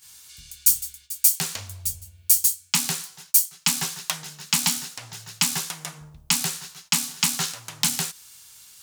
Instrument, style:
drum kit, hiphop